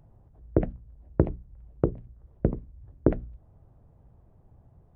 Footsteps Concrete Slow Male Heavy
concrete, Footsteps, heavy, slow